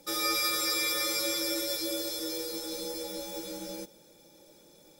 Ambient Atmosphere 02
ambient, atmosphere, dark